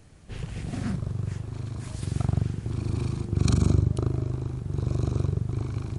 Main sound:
cat meow